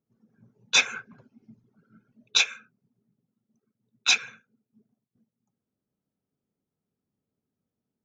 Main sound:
sneeze